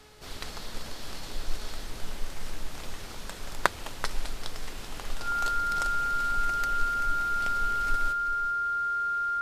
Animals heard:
Ovenbird